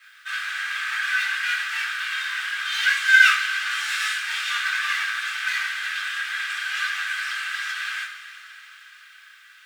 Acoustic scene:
park